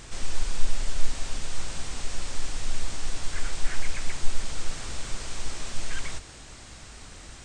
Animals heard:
Band-rumped Storm-Petrel